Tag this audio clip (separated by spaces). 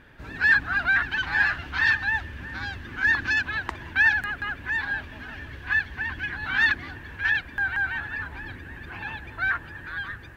chen-caerulescens snow-geese